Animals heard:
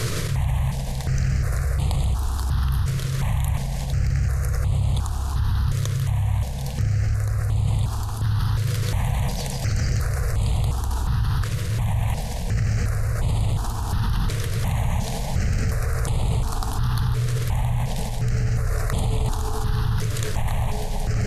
Blue-winged Warbler, Ovenbird